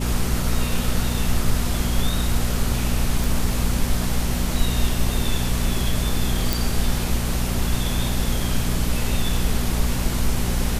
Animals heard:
Blue Jay, Eastern Wood pewee